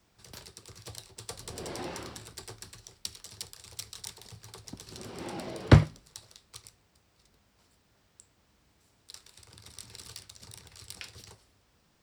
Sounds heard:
keyboard typing, wardrobe drawer open close